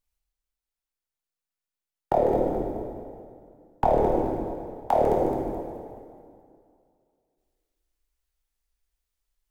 140 bpm ATTACK LOOP 1 ELEMENT 5 mastererd 16 bit
One of the elements of the complete loop. The sound resembles an acidic
bass sound. Mastered down to 16 bits using mastering effects from
Elemental Audio and TC.
techno, 140bpm, drumloop, beat